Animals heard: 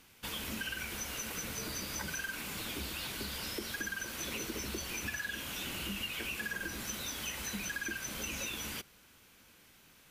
Red-fronted Tinkerbird